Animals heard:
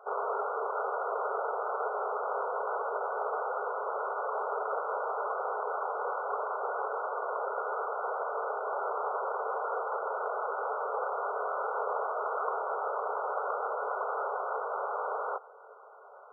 Hermit Thrush, Ovenbird